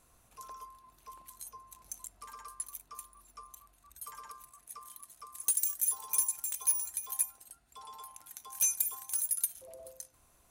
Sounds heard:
keychain, phone ringing